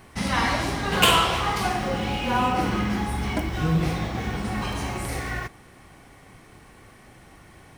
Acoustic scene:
cafe